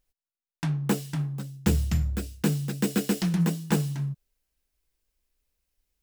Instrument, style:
drum kit, rock